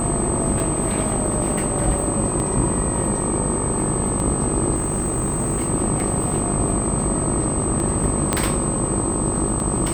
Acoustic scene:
subway